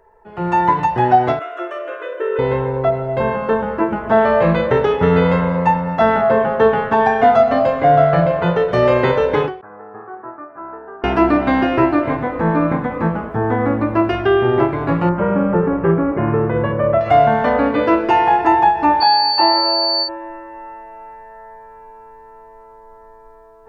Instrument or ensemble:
solo piano